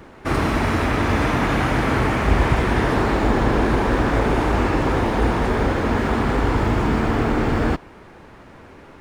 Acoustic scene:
street